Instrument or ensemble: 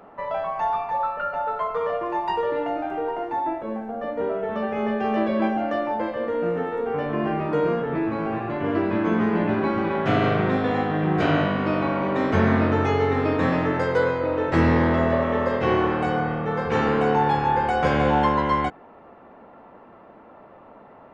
solo piano